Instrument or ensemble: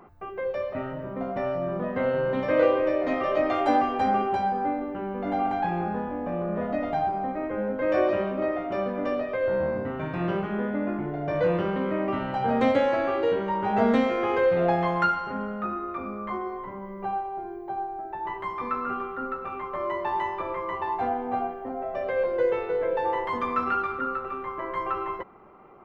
solo piano